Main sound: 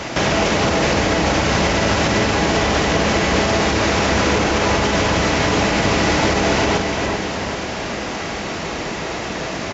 fan